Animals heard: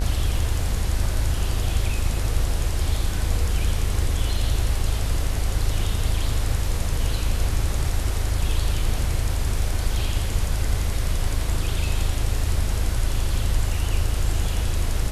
Red-eyed Vireo